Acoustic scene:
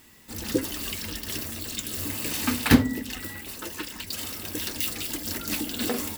kitchen